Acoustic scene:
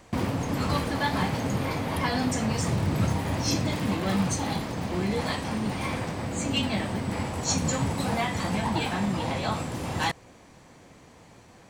bus